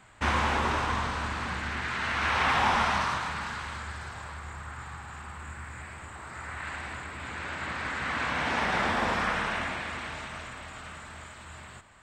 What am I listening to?
sample pack.
The three samples in this series were recorded simultaneously (from
approximately the same position) with three different standard stereo
microphone arrangements: mid-side (mixed into L-R), X-Y cardioid, and
with a Jecklin disk.
The 2'40" recordings capture automobile traffic passing from right to left
and left to right directly in front of the microphone
on a country road in New Jersey (USA) on September 9, 2006. There
is considerable ambient sound audible, mostly from a proliferation of crickets.
This recording was made with a pair of Sennheiser MKH-800
microphones in a mid-side configuration (inside a Rycote blimp).
The "mid" microphone was set to "wide cardioid" and the "side"
was set to "figure-8" and connected to a Sound Devices 744T
ms, crickets, country-road, m-s, cars, road, mid-side, traffic, sennheiser, field-recording